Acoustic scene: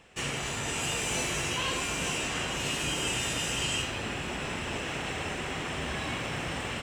residential area